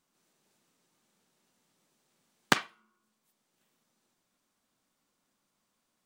shot glass slam
sound of a shot glass being slammed on a table
drinking, glass, shot, slam